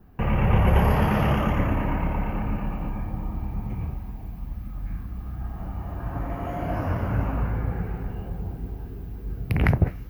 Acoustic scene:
residential area